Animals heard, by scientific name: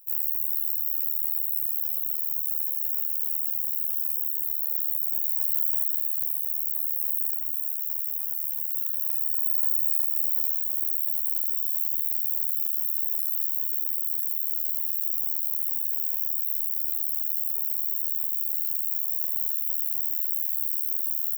Roeseliana roeselii